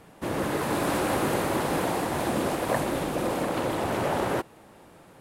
A shore sound recorded on Atsumi Yamagata Japan.
atsumi, crow, field-recording, japan, sea, shore, wave, yamagata